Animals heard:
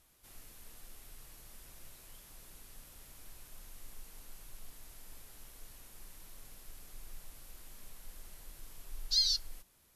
Hawaii Amakihi, House Finch